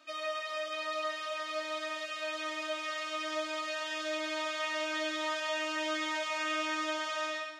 Spook Orchestra [Instrument]